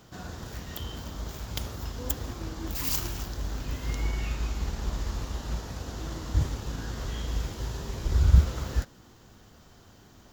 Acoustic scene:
park